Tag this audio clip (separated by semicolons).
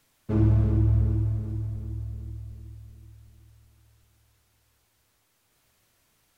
80s; effect; pulse; sci-fi; synth